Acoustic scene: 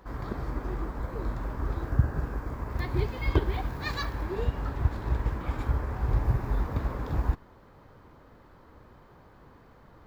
park